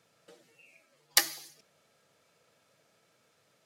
A short metalic bang that has a pitch increased by +12. Recorded using a Mac computer microphone.
bang, f13, fnd112, metalic